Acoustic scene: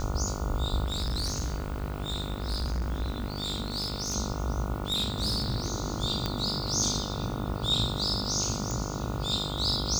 park